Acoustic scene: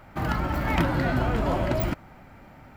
park